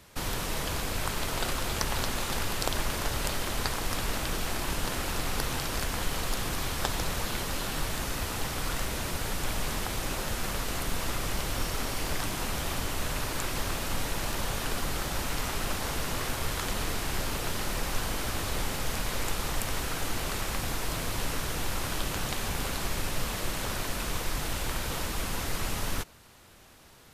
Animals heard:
Black-throated Green Warbler, Ovenbird